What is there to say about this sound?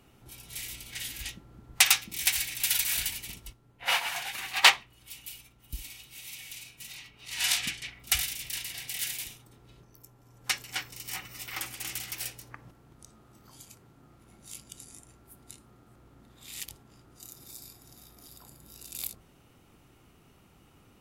necklace chain on metal table
I dropped a gold chain onto my metal coffee table and then picked it back up again.
chain, clang, clink, jewelry, metal, metallic, necklace, ting, tinkle